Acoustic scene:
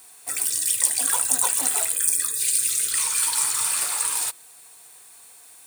kitchen